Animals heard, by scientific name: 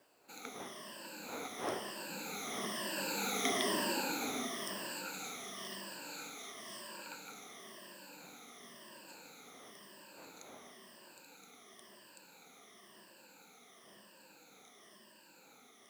Chorthippus eisentrauti